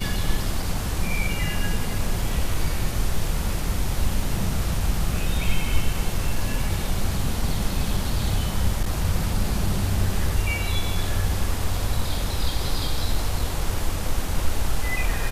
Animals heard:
Common Yellowthroat, Hermit Thrush, Ovenbird, Wood Thrush